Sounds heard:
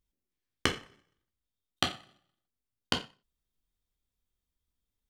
hammer, tools